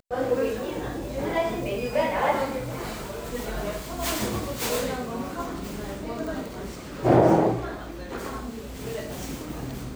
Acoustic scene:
cafe